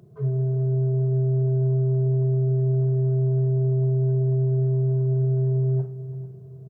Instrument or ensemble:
renaissance organ